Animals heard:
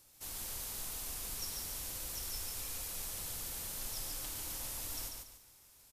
Red Squirrel